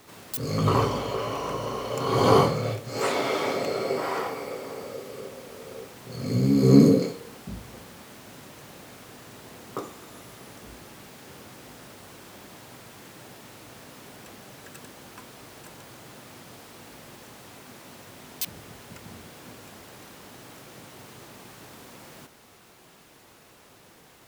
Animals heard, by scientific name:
Odontura aspericauda